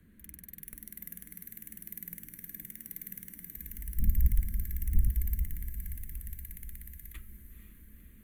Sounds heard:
bicycle, vehicle